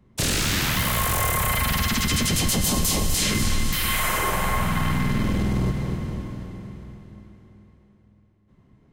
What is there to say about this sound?
Cinematic Impact intro 02
inception, video, cinematic, free, hit, boomer, game, intro, boom, movie, effect, film, trailer, title, Impact, design, Tension